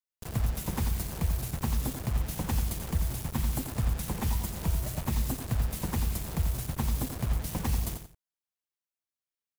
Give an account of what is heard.
minimal techno loop 1.
bounce, club, dance, dj, drum, electronic, kick, minimal, mix, original, rave, sound, techno